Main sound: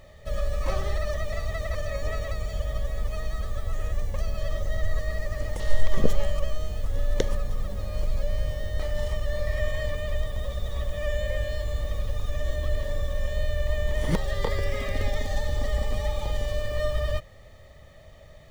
mosquito